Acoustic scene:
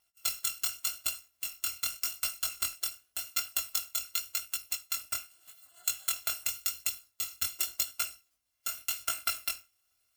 kitchen